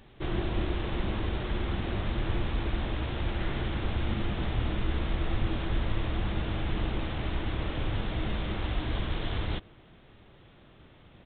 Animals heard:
Ovenbird